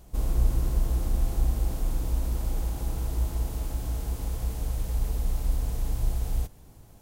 abyss ambience1
Unknown Sound I Made In My Bathroom First Sound I Record Is My Bedroom Roomtone I Use My Kid’s Laptop And I Recorded And Second Sound Is The Dark Ambience I Used My Objects In My Kitchen, Basement And My Attic I Use My Kid’s Laptop Again And I Record 37 Samples And 22 Generates I Really Too Busy To Edit All This Samples And Generates I Exported This Audio And I Uploaded In My Mom’s Cellphone And I’m Done Exporting Too Much Samples
Abyss, Ambience, Ambient, Atmosphere, Bathroom, Bedroom, Dark, Darkness, Drone, Effect, Effects, Home, Horror, Room, Roomtone, Scary, Sound, Tone